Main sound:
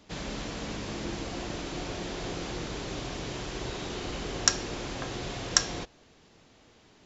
valve